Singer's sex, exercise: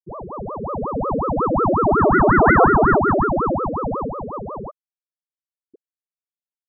female, scales